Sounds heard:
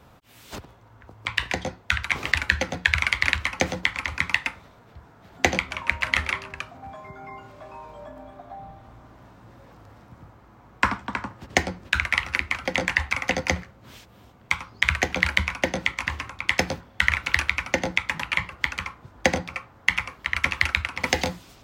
keyboard typing, phone ringing